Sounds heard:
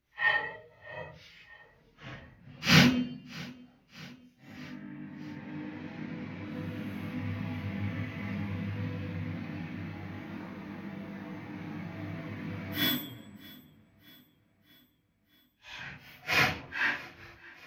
cutlery dishes, microwave